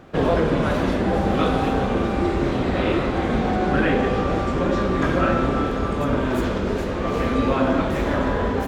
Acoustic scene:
crowded indoor